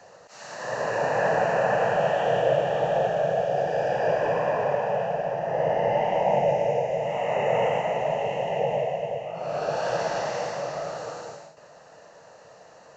horror Ghost sound
I created this sound with my voice in Adobe Audition CC 2017 and then I used the Crowd Chamber plugin to do the ghost effect.
Horror, ghost, haunted